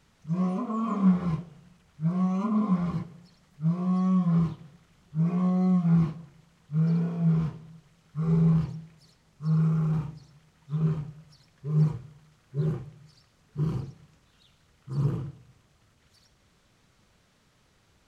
Lion roaring
You hear a lion, raven and some water.
bellow, cat, field-recording, lion, lions, roar